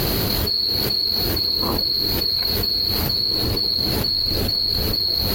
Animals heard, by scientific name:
Gryllus bimaculatus